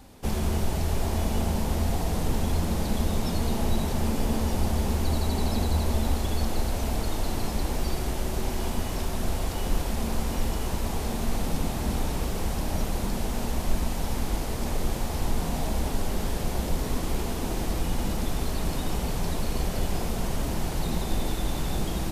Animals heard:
Red-breasted Nuthatch, Winter Wren